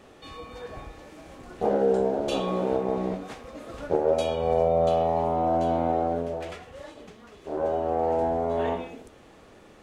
Thimphu Musical Instrument Market - Bhutan
At the weekly bazaar in Thimphu all manner of goods are available including produce, yak meat, dried cheese on a string. From a particular stall one can hear a merchant playing a traditional horn (lingm) to attract business. An Abbot from a local monastery then tries out a percussion gong instrument for potential use at his monastery.
Mini-disc
horn, Thimphu, music, musical, lingm, gong, monk, percussion, Bhutan, Buddha, flute, drum, market, bazaar, Asia, instrument, abbot, rigsar